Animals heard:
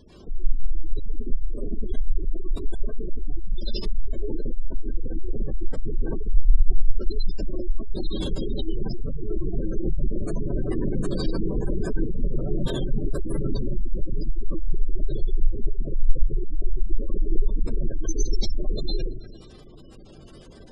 Hawaii Amakihi